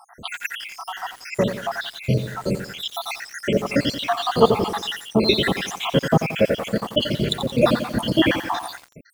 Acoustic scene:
crowded indoor